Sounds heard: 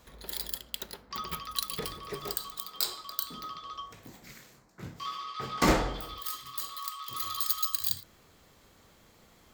door open close, keychain, phone ringing